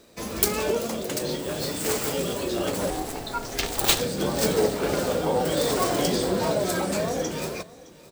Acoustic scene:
crowded indoor